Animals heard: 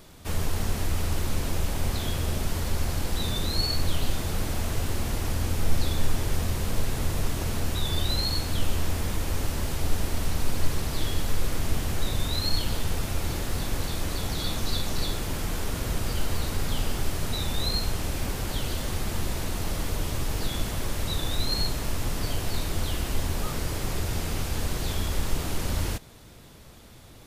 Blue-headed Vireo, Dark-eyed Junco, Eastern Wood pewee, Ovenbird